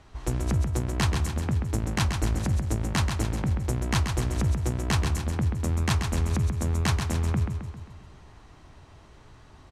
Burn the Disco Down 130bpm
I created these perfect loops using my Yamaha PSR463 Synthesizer, my ZoomR8 portable Studio, and Audacity.
drums, Loop, groove, synthesizer, bpm, pop, dubstep, beats, rock, bass, music, guitar